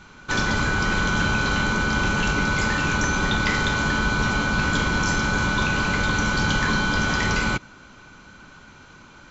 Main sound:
pump